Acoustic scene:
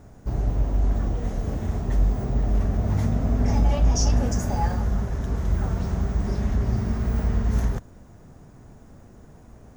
bus